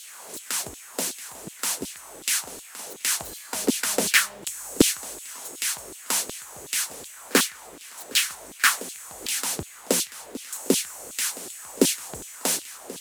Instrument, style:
drum kit, afrobeat